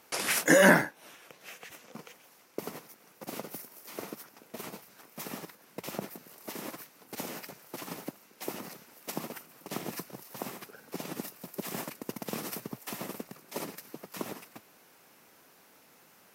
Quick walk in snow
Recorded during a walk in 10 cm deep snow +/-0 C
Wet, Snow, Footsteps